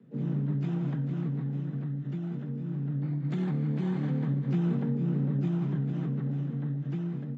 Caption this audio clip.
Bass line 1
Hello friends!
Electronic motives for your music, game or cinematic production ;)
Absolutely free, just download and use it!
Best wishes and good luck!
bass-line, drums, electronic, low-bass, rhytmic, sub-bass, techno, trance